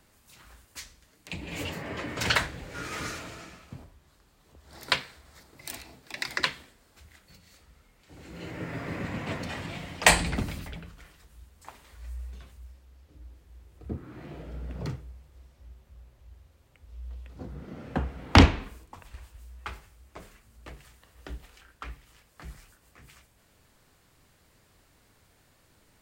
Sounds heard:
footsteps, wardrobe drawer open close